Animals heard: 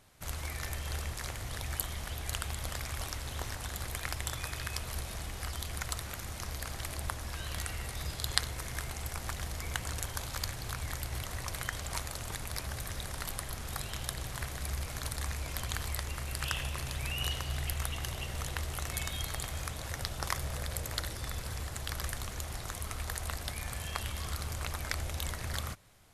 Blue-headed Vireo, Great Crested Flycatcher, Northern Cardinal, Wood Thrush